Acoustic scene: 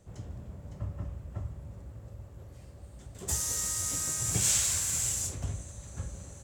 bus